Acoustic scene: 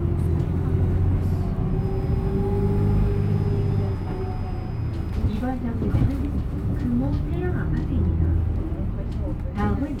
bus